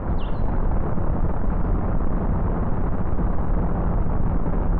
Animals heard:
Black-throated Green Warbler, Blue-headed Vireo